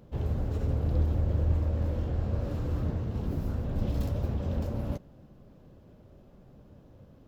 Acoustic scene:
bus